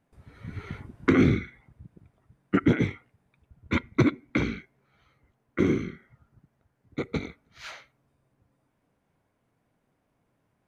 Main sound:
throat clearing